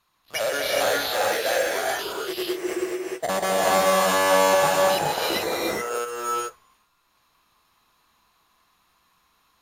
letters i say back
PHRASE FOLLOWED BY COOL DIGITAL NOISES. one of a series of samples of a circuit bent Speak N Spell.